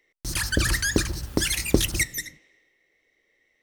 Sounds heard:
squeak, writing, domestic sounds and home sounds